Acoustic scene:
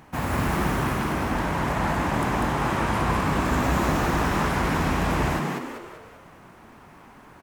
street